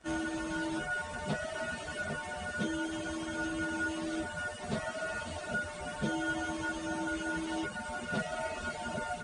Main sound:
slide rail